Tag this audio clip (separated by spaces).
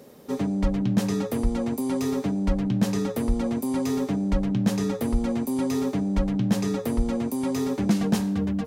download-background-music prism music-loops loops download-music vlog-music sbt music-for-vlog music audio-library background-music free-vlogging-music electronic-music free-music-download vlog vlogger-music syntheticbiocybertechnology music-for-videos free-music free-music-to-use download-free-music vlogging-music